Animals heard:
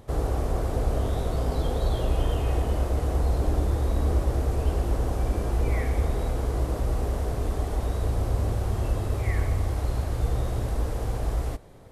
Veery